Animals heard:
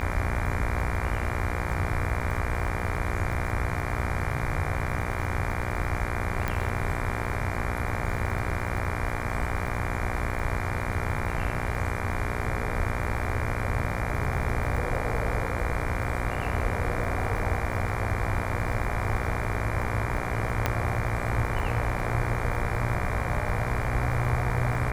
Baltimore Oriole